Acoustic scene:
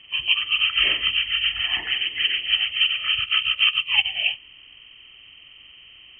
restroom